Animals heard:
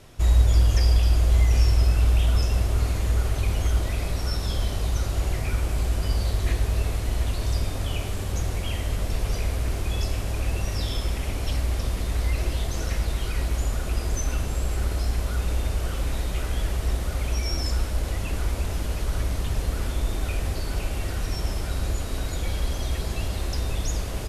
Gray Catbird, Red-winged Blackbird, Song Sparrow